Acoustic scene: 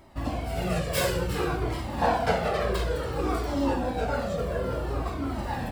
crowded indoor